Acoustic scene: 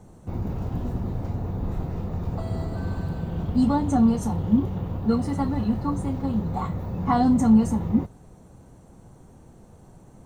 bus